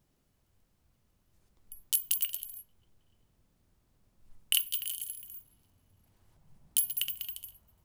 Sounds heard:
chink and clink, glass